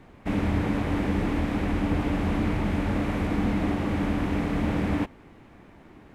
170714 StLFerry Underway Deck R
On deck aboard a Baltic Sea car ferry bound from Rostock/Germany to Trelleborg/Sweden. It is late evening, and the ferry is cruising clear of the harbor into the open sea. The recording features the ambient noise on deck, mainly the drone of the ship and it's diesels, some sea in the background, and the occasional door opening and closing.
Recorded with a Zoom H2N. These are the REAR channels of a 4ch surround recording. Mics set to 120° dispersion.
Baltic, cruise, drone, ferry, field-recording, large, maritime, ocean, rear, sea, ship